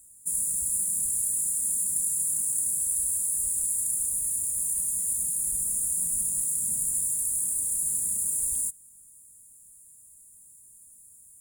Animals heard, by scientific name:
Tettigonia viridissima